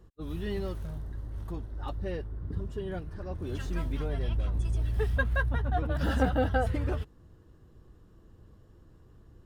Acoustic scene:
car